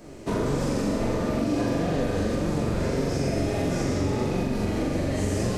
Crowd Walla, Rijksmusem, Amsterdam, NL
Couple of separate recordings in one file, museum goers admiring Rembrandt and the like...
atrium, chatter, crowd, hall, indistinct, murmur, murmuring, museum, people, reverb, rhubarb, walla